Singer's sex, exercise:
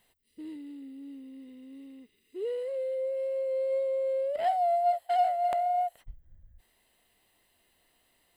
female, long tones